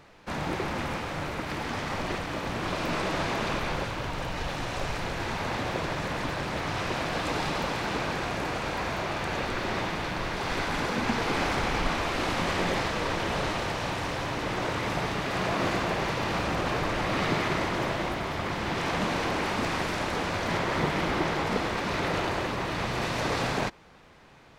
sea-waves
Stereo recording of waves on a sandy beach, recorded from the shelter provided by some rocks, with a faint engine hum from a large ship in the far background. Tide was about one hour after turn and coming in. Recorded across an estuary. Average level about -18dB. Recorded using H2 Zoom with front microphones (90 degree). 6dB of amplification in Audacity.
estuary, field-recording, beach, tide, beach-sound, waves, sea